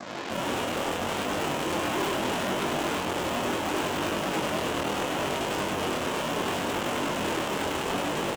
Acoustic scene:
subway